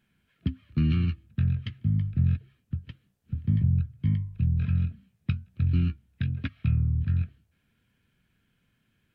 Fminor Funk BassGroove 100bpm
F Minor Funk Bass Groove
70, Ableton-Bass, Ableton-Loop, Bass, Bass-Groove, Bass-Loop, Bass-Recording, Bass-Sample, Bass-Samples, Beat, BPM, Compressor, DR-Strings, Drums, Fender-Jazz-Bass, Fender-PBass, Funk, Funk-Bass, Funky-Bass-Loop, Groove, Hip-Hop, Jazz-Bass, Logic-Loop, Loop, Loop-Bass, New-Bass, s, s-Jazz-Bass, Soul